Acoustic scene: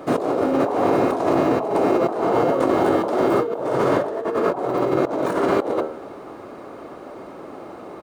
subway station